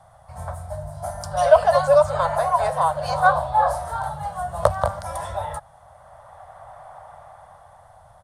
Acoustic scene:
crowded indoor